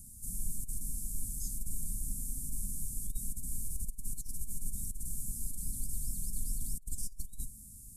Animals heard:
Chinese Hwamei, Hawaii Amakihi